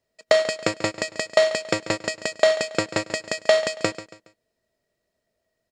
pss-130 rhythm slow rock
A loop of the slow rock rhythm from a Yamaha PSS-130 toy keyboard. Recorded at default tempo with a CAD GXL1200 condenser mic.